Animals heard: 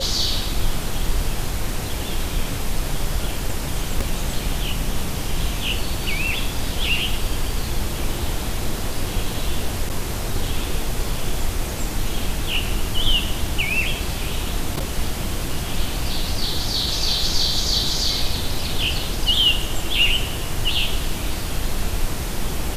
Ovenbird, Red-eyed Vireo, Scarlet Tanager